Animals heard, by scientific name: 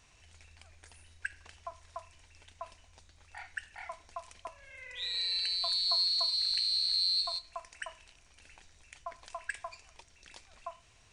Boana raniceps, Elachistocleis matogrosso, Leptodactylus podicipinus, Physalaemus albonotatus, Physalaemus cuvieri, Physalaemus nattereri